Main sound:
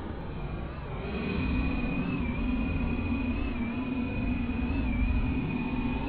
slide rail